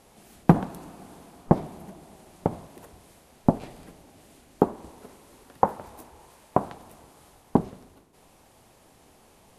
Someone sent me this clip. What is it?
steps in the church
floor, heels, church, steps, wood, reverb